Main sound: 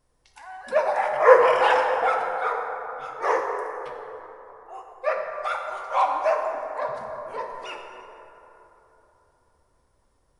dog bark